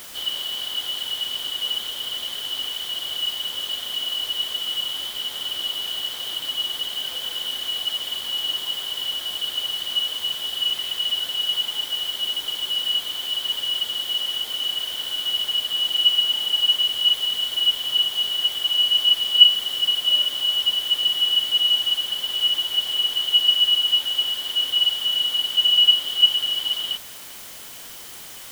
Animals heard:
Brown Creeper, Hermit Thrush